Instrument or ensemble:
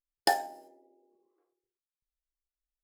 kalimba